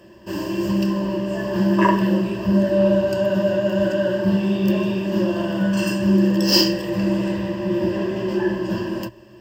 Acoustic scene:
restaurant